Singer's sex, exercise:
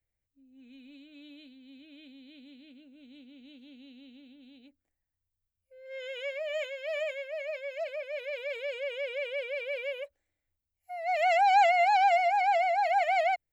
female, long tones